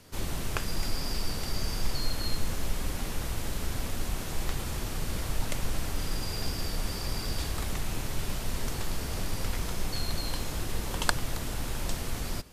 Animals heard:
Black-throated Green Warbler, Dark-eyed Junco